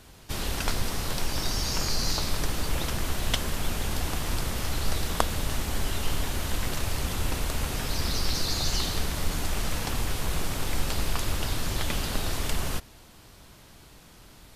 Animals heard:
Chestnut-sided Warbler